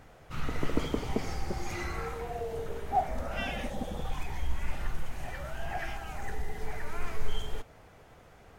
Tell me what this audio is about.
A night time woodland with animals and owls used as a spooky wood scene.